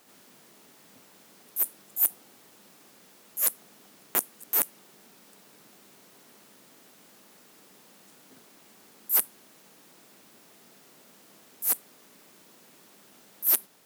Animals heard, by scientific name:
Poecilimon nonveilleri